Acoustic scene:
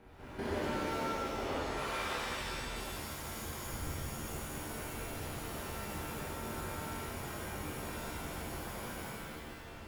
kitchen